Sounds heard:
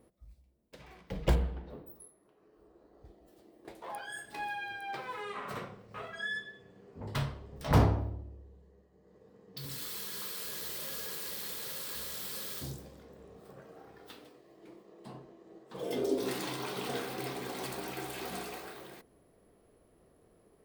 door open close, footsteps, running water, toilet flushing